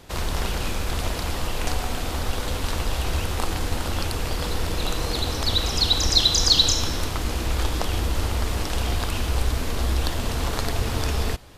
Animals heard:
Eastern Wood pewee, Ovenbird